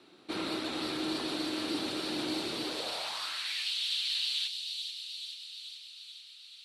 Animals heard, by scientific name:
Neocicada hieroglyphica